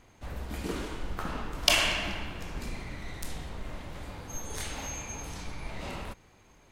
Foolin around with pieces of metal in a trainyard hall in Sweden.
clipping, hall, hit, metal, sweden, train